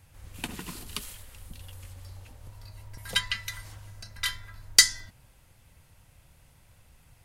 110816-cooking sausage in langenfeld
16.08.2011: seventeenth day of ethnographic research about truck drivers culture.Langenfeld in Germany. Pause. Cooking sausage inside the truck cab. Sound of pouring water and camping stove.
cooking, rattle